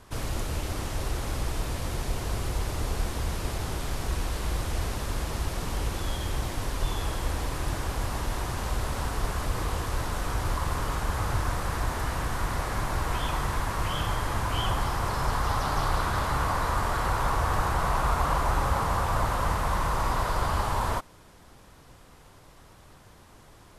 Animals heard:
Blue Jay, Great Crested Flycatcher, Northern Waterthrush